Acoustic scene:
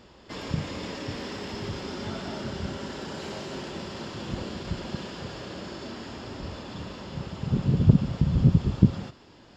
street